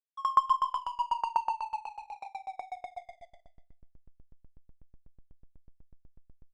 Fall - Rpg
Audio created in milkytracker, and various sound-editors, to sound like something falling from a high cliff.
This sound, like everything I upload here,
air, cliff, drop, dropping, echo, effect, fall, falling, free, fx, game, game-sound, rpg, sfx, slide-whistle, sound, sounddesign